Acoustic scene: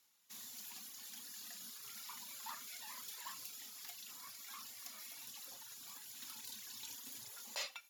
kitchen